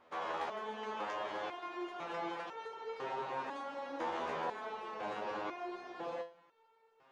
baseball sounds
This is a long track from a baseball game taken in 2008. There are several different typical professional baseball crowd sounds.
baseball, crowd, stadium, noises, crowds, ballpark